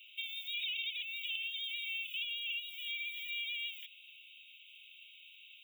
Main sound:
mosquito